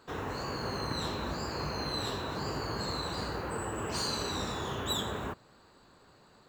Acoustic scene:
park